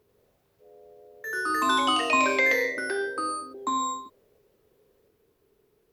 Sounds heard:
phone ringing